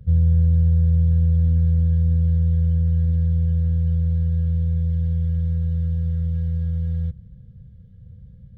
Standard E 5th chord. E (6th) string open, A (5th) string 2nd fret, D (4th) string, 2nd fret. Down strum.